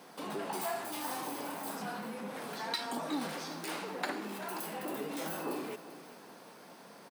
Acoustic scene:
crowded indoor